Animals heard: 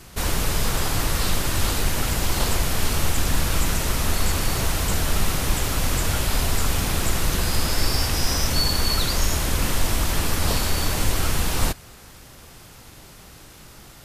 Black-throated Green Warbler